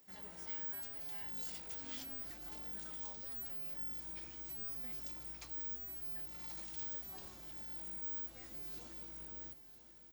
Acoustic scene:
bus